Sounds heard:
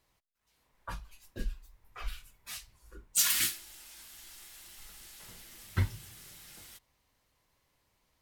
footsteps, running water